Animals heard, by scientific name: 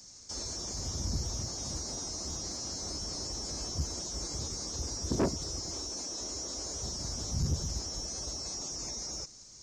Thopha saccata